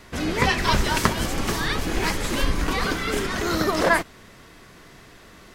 stereo recording of schoolchildren leaving school for the afternoon break.location Annen, the Netherlands
children, running, school, schoolyard, footsteps